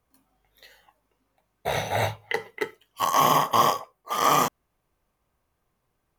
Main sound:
throat clearing